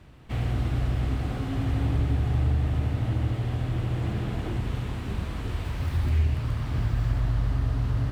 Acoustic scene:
bus